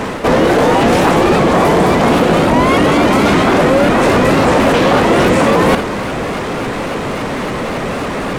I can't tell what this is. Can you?
IGNI0430string
Recorded while passing by in underground passages of Moscow underground tunnels. Sound of crowd walking, talking and street musician playing string instrument in specific echoed space. Recorded on the Olympus DS-750, manual level, non edited. Recorded in the end of April 2015